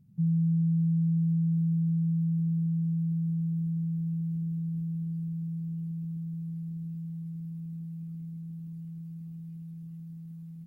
Clean E harm
Single note 12th fret E (6th) string natural harmonic. If there are any errors or faults that you can find, please tell me so I can fix it.
nylon-guitar, acoustic, single-notes, guitar